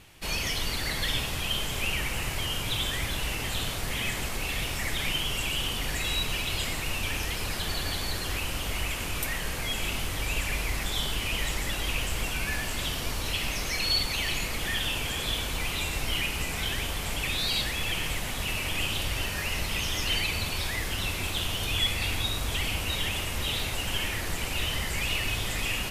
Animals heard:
American Robin, Hermit Warbler, Western Tanager